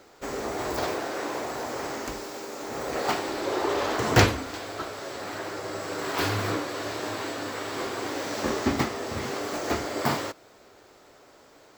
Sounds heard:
vacuum cleaner